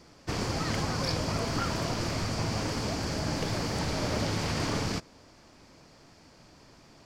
Wide-Angle surround recording of the beach at Brela / Croatia, recorded from a distance of approx. 40m and a height of approx. 25m. It is a warm summer afternoon, the beach is teeming with (mostly very young) bathers, crickets are chirping and swallows are flying in abundance. A nice, peaceful, relaxing beach-atmo.
Recorded with a Zoom H2.
This file contains the front channels, recorded with a mic-dispersion of 90°